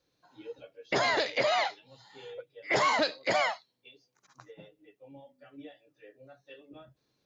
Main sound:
cough